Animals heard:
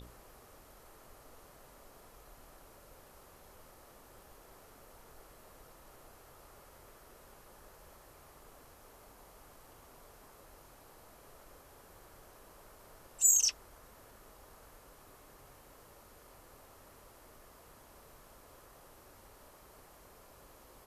American Robin